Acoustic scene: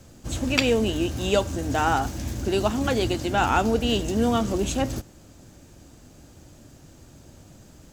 crowded indoor